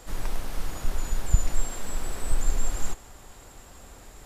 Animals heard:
Golden-crowned Kinglet